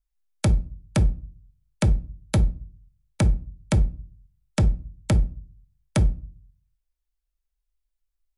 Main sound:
drums